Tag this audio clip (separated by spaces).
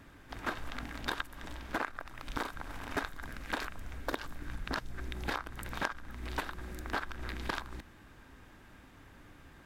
floor footsteps gravel walk